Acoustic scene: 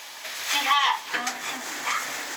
elevator